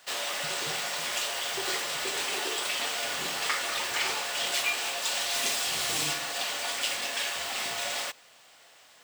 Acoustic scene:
restroom